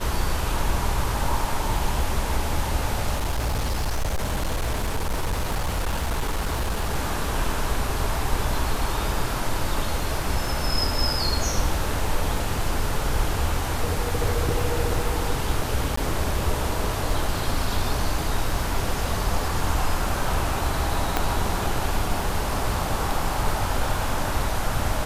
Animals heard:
Black-throated Blue Warbler, Black-throated Green Warbler, Winter Wren